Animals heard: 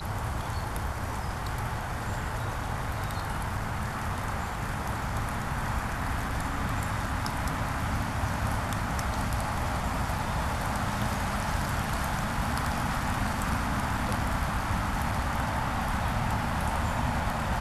unidentified bird